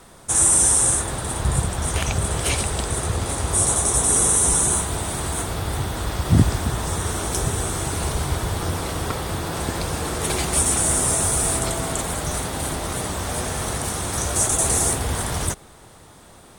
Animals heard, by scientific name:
Pauropsalta mneme